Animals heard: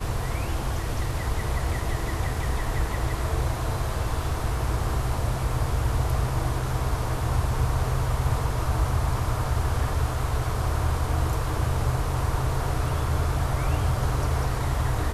Northern Cardinal